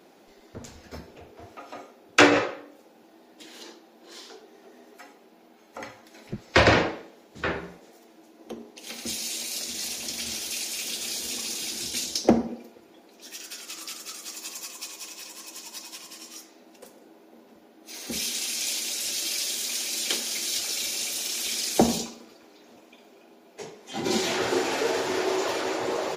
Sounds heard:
running water, toilet flushing, wardrobe drawer open close